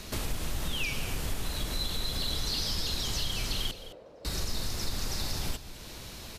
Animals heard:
Black-throated Blue Warbler, Chestnut-sided Warbler, Ovenbird, Red-eyed Vireo, Veery